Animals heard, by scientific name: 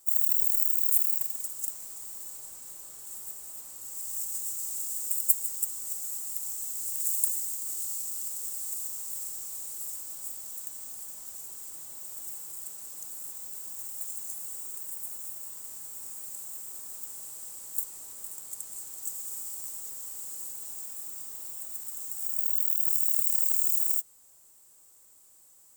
Conocephalus fuscus